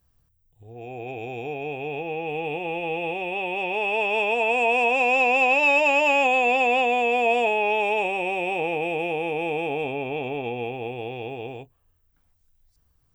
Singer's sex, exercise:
male, scales